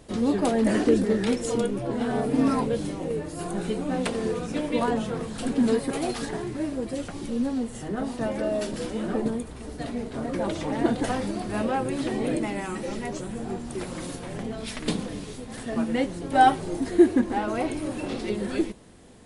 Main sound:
speech